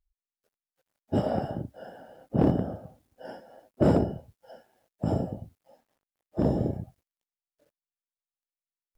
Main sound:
sigh